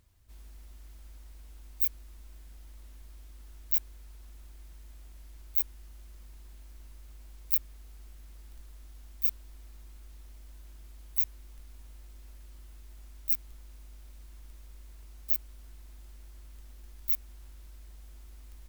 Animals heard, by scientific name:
Phaneroptera falcata